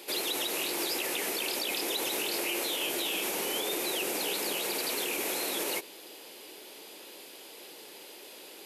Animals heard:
Eurasian Skylark